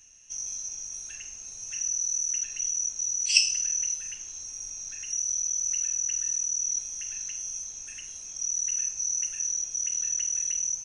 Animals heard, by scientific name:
Dendropsophus minutus, Leptodactylus podicipinus